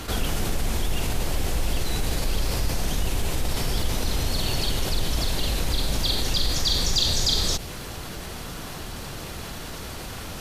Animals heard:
American Crow, Black-throated Blue Warbler, Black-throated Green Warbler, Ovenbird, Red-eyed Vireo